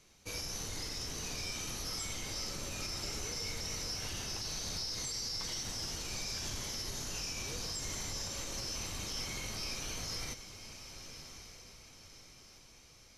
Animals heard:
Amazonian Motmot, Black-billed Thrush, Undulated Tinamou, White-winged Becard